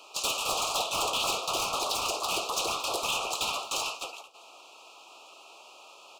Small applause (~30 people)
group, crowd, acclaim, clap, applauding, claps, cheer, applause, cheering, hand-clapping, clapping, audience, small, applaud